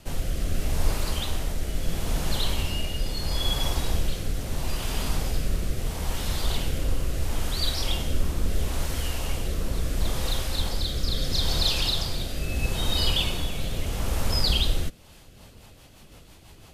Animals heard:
Hermit Thrush, Ovenbird, Red-eyed Vireo